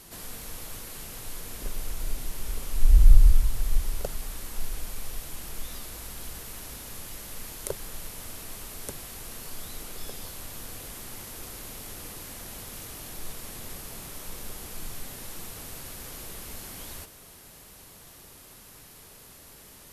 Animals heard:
Hawaii Amakihi